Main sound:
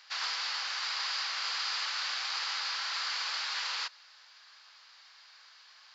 slide rail